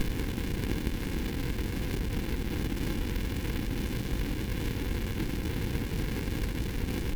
Morning on the Puntledge River during the November salmon run.
atmosphere, field, forest, nature, recording